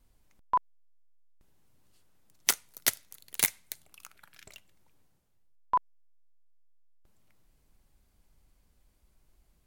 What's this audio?
Cracking egg
catering, empty, field-recording, kitchen, sink, stereo, water